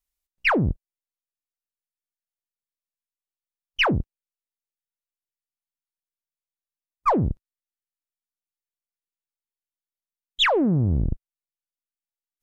As already stated, he term, "Pyew!" does not refer to a funky smell. Think of it as the sound Bernadette (from Big Bang Theory) makes when she's playing video games and trying to phonetically approximate the single shot of a ray gun or laser weapon. This file contains a whopping 17 different individual sounds each separated by 3 seconds of silence, and each with a different lengths and sonic qualities. Everything you need to go totally Pyew-wild!
Every effort has been made to eliminate/reduce hum and distortion (unless intentionally noted).